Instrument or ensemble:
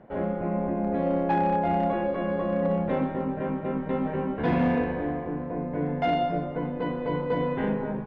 solo piano